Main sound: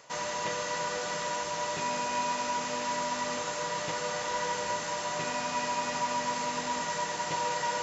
slide rail